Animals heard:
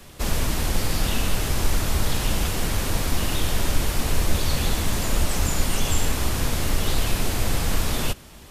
Blackburnian Warbler, Red-eyed Vireo